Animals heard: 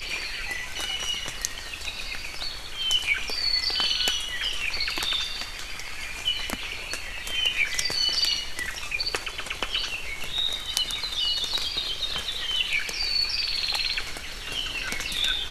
Apapane, Hawaii Akepa, Hawaii Amakihi, Iiwi, Omao, Warbling White-eye